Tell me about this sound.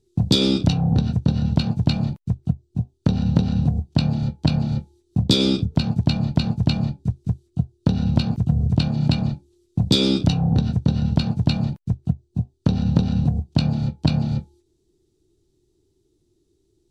EXCERPT 1 (slap bass, drums, guitars)
intro to a song. cut and paste with magix music maker.
drums, bass, guitars